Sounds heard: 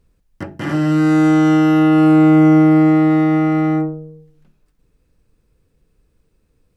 bowed string instrument, musical instrument, music